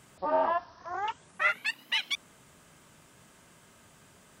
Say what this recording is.
samples in this pack are fragments of real animals (mostly birds)sometimes with an effect added, sometimes as they were originally